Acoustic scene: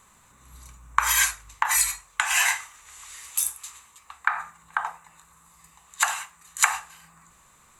kitchen